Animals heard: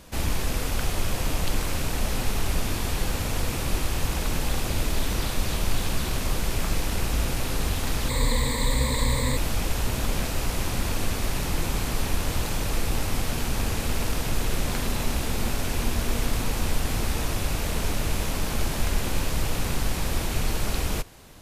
Ovenbird